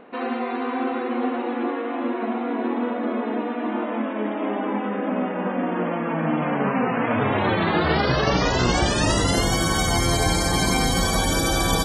thx test 1
I first had a look at the original THX sound and tried to reproduce what I saw. The final chorus sounds bad because it's hand-drawn, so the right notes aren't hit plus the lines aren't straight so the pitches keep moving around a bit.
doodle, hand-drawn